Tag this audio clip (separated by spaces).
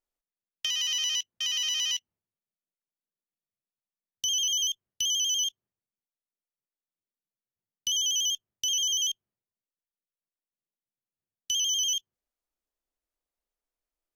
8210 cellphone mobile mobilephone nokia ringtone